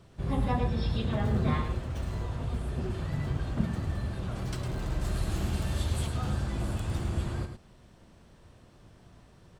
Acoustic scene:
bus